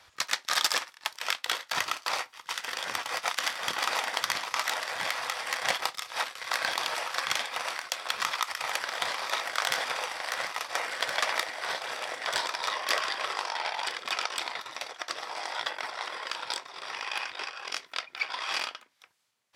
Coffee & Spice Grinder 1
A stereo recording of a hand cranked coffee and spice grinder grinding whole black peppercorns finely. The grinder is made of wood and steel with cast iron, serrated male and female conical grinding surfaces. Zoom H2 front on-board mics.
crushing, grinding, pepper, stereo, mill, xy